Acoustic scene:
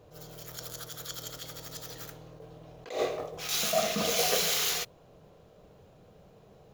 restroom